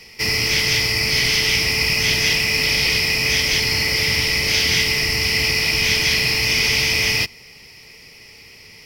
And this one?
Nighttime ambiance with lots of bugs (mostly cicadas, I think). Recorded in stereo.
cicadas, field-recording, night